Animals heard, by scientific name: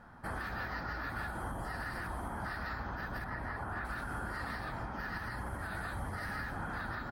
Pterophylla camellifolia